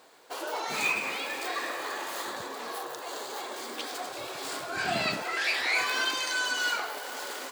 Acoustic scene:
residential area